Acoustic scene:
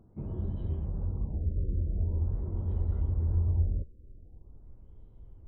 car